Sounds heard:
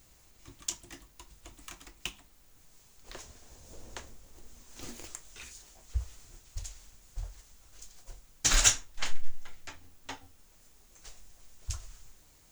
footsteps, keyboard typing, window open close